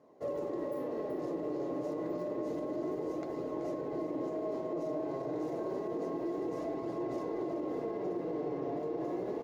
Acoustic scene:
subway